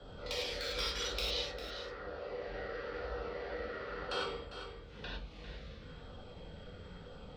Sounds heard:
cutlery dishes, microwave